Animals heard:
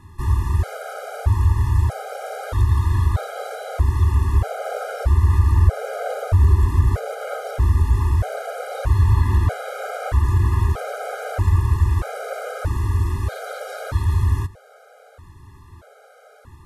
Black-capped Chickadee